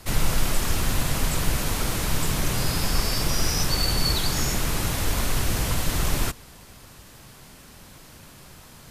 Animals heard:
Black-throated Green Warbler